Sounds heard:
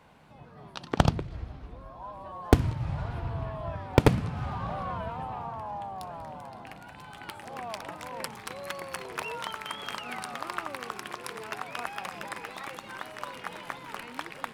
fireworks, explosion